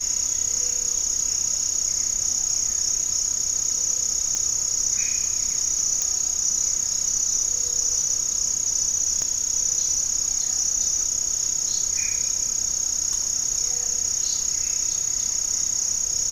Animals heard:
Black-faced Antthrush, Buff-breasted Wren, Gray-fronted Dove, Great Antshrike, unidentified bird